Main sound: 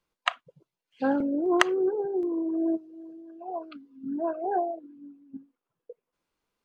sigh